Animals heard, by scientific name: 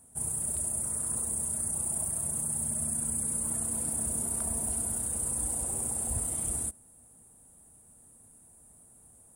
Okanagana canescens